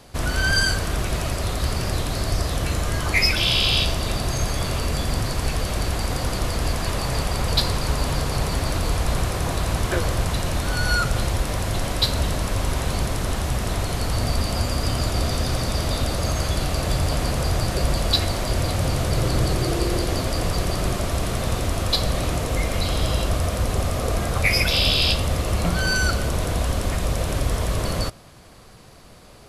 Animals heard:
Red-winged Blackbird, Wood Duck